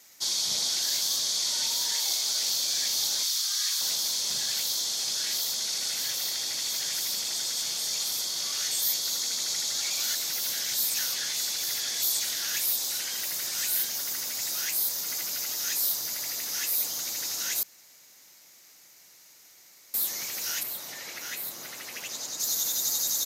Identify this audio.
cicadas at park
A binaural recording of several cicadas chirping away. Recorded in a small park near my apartment in Anyang, South Korea. Slightly filtered with a high-pass to remove low frequency rumbling from wind noise.
binaural, cicada, field-recording, insect, korea, summer